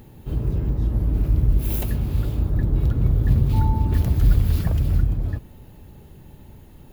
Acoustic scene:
car